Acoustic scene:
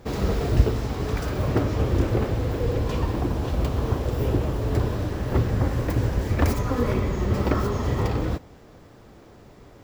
subway station